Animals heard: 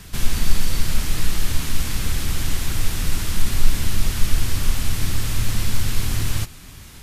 Black-throated Green Warbler